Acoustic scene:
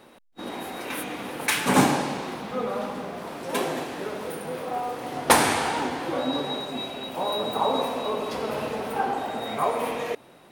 subway station